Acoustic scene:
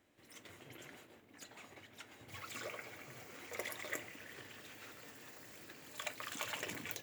kitchen